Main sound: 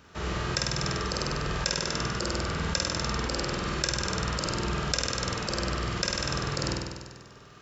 valve